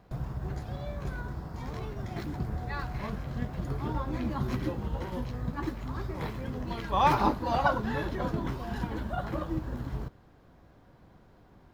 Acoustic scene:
residential area